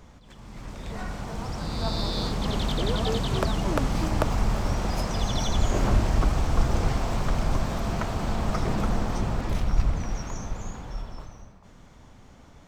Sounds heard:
bird, wild animals, animal